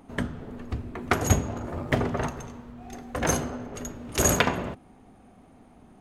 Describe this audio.
Foosball Table
(Recorded in an empty child's party salon so room tone is present as well as some voices)
FoosballGame, FoosballTable